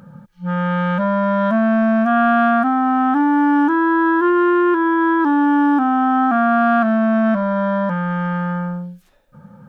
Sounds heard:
wind instrument and woodwind instrument, musical instrument, music